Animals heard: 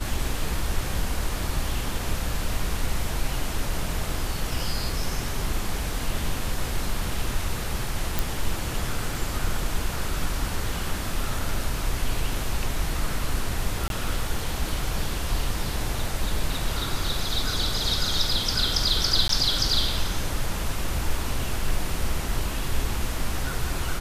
American Crow, Black-throated Blue Warbler, Blackburnian Warbler, Ovenbird, Red-eyed Vireo